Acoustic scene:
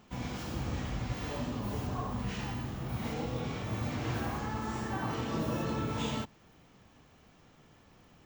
crowded indoor